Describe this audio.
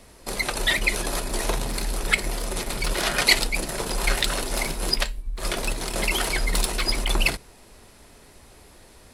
Antique Manual Coffee Grinder
Antique hand coffee grinder grinding 35g Starbucks Espresso beans.
coffee-grinder, vintage, hand-operated, mechanical, antique, mechanism